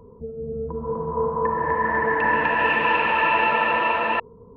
kfa15-120bpm mono
This is the 'mono' version of the sound at:
Which is described as "A collection of pads and atmospheres created with an H4N Zoom Recorder and Ableton Live"
melodic, ambience, polyphonic, pad, atmospheric, calm, warm, electronica, chillout, soft, euphoric, spacey, distance, chillwave, far